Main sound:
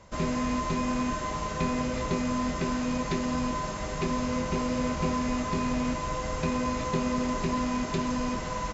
slide rail